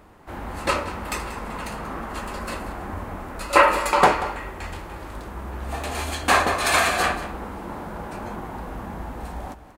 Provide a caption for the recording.
metalworking.handle 5
Worker handled metal sheet.
Recorded 2012-09-30.
builder, construction, noise, repair, rumble